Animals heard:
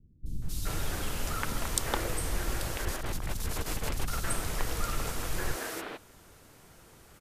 American Crow